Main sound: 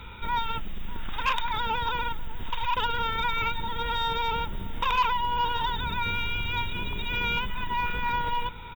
mosquito